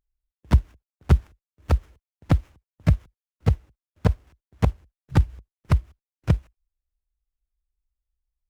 Beating Chest Whilst Wearing Suit
Recording of me beating my chest whilst wearing a suit.
Mid frequency fabric rustle, low-mid frequency and bass thuds.
Recorded with an Aston Origin condenser microphone.
Corrective Eq performed.
chest, thud, wearing-suit, hitting, beat, rustle, rustling, thudding, hit, fabric, suit, beating